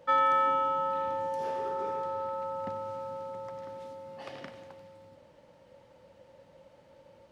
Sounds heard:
percussion, musical instrument, music